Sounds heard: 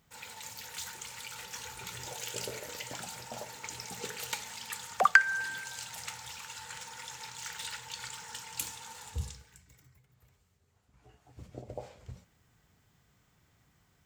footsteps, phone ringing, running water